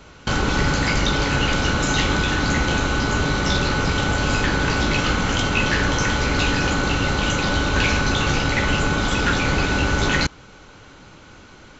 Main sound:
pump